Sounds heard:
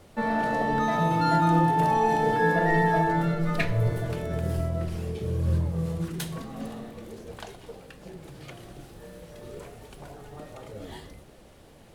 musical instrument, music